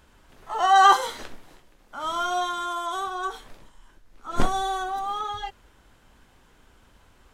Content warning
Starts with sound of tossing and rolling in bed. Later adds moaning and screaming of a young woman. Recorded for my horror podcast. Mic - Rode NT1-A
bed, blanket, female, human, ill, moans, pain, rolling, scream, sheets, sick, tossing, voice, woman